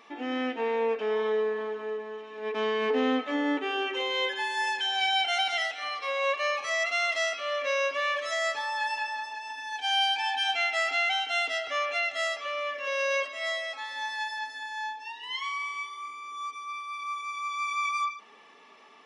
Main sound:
violin